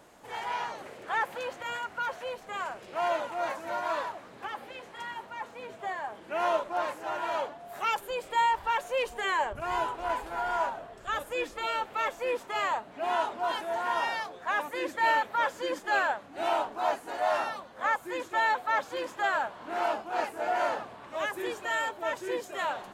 BLM 1 Protest Lisbon Portugal June 2020
Sounds from the Black Lives Matter protest in Lisbon June 2020.
Recorder: Zoom H6N